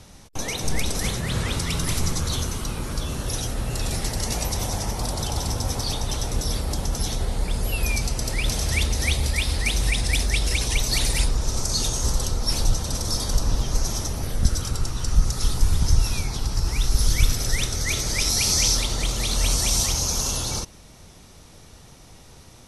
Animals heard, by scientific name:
Magicicada cassini